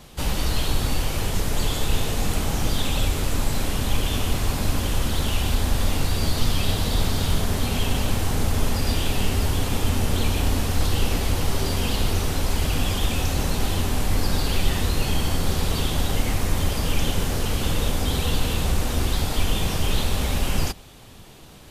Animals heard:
Eastern Wood pewee, Red-eyed Vireo